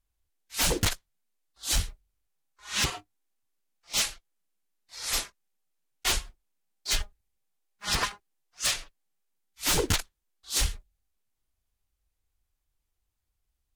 blowgun - pipeblow - dart shotting
Loopable sounds of a blowgun made by me.
blowgun, darts, impact, shot, tube